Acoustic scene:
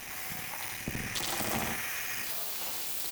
restroom